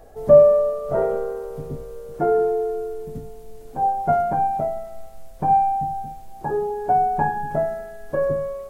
Debussy Arabesque no 1 clip 3
A short clip of a student practicing a section of Debussy's Arabesque no 1 on a Roland Digital Piano. You also hear the sound of a creaking piano bench.
classical, music, piano, practicing